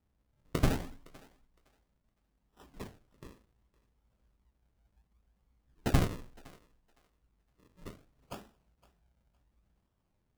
Door Open and Close, Lock
Closing, door, Flat, lock, locking, Metal, Opening, unlocking